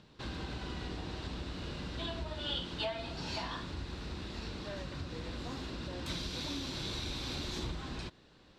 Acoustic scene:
subway